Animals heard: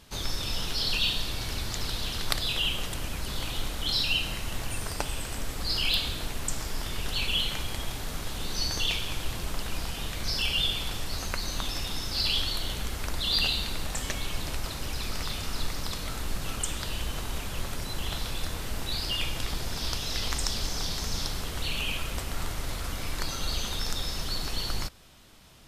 Eastern Chipmunk, Indigo Bunting, Ovenbird, Red-eyed Vireo, Unknown, Wood Thrush